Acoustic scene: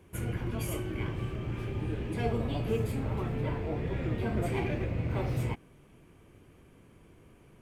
subway